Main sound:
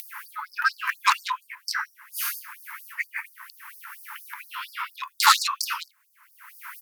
cough